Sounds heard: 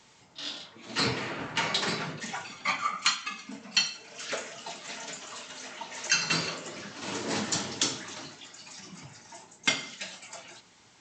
cutlery dishes, running water